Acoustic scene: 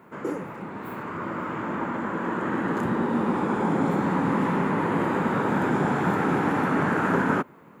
street